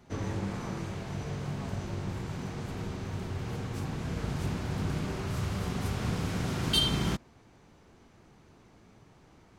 Thailand Bangkok traffic med morning motorcycles from 2nd floor window tight street echo1
Thailand Bangkok traffic med morning motorcycles from 2nd floor window tight street echo
Bangkok, field-recording, morning, motorcycles, Thailand, traffic